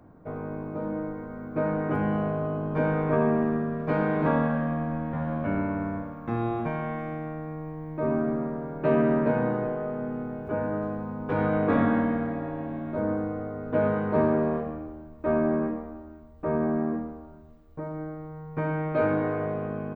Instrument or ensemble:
solo piano